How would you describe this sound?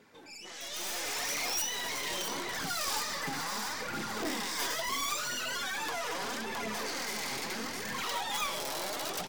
wood door old open close slow creak steps enter
door, close, open, old, slow, creak, wood